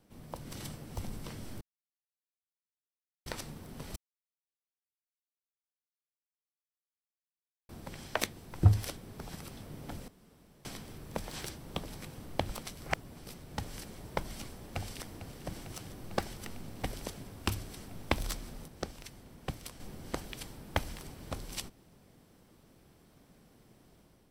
paving 02a socks walk
Walking on pavement tiles: socks. Recorded with a ZOOM H2 in a basement of a house: a wooden container filled with earth onto which three larger paving slabs were placed. Normalized with Audacity.
footstep, footsteps, step, steps, walk, walking